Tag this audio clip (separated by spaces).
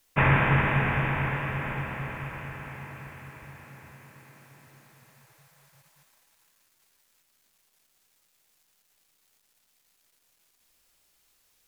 ambient artificial divine dreamy drone evolving experimental horror multisample organ pad scary smooth soundscape space